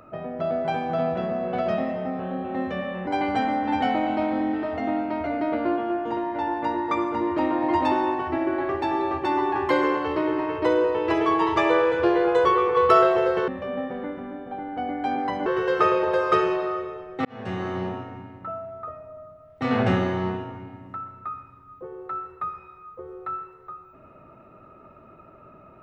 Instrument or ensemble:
solo piano